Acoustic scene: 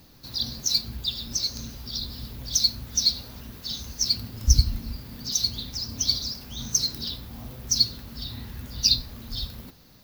park